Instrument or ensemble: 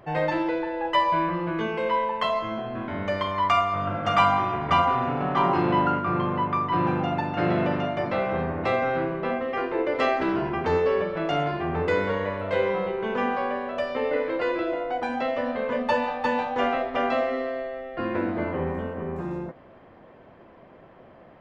solo piano